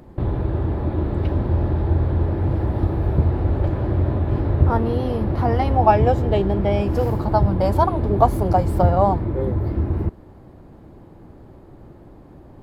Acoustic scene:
car